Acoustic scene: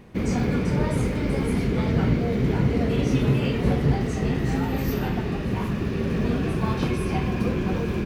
subway